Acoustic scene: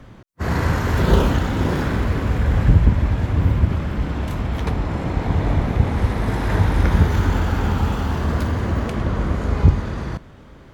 residential area